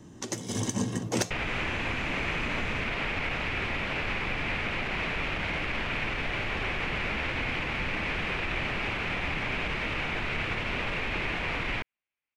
sound of a spinning ashtray. cheap home recording, no processing.
percussion, ashtray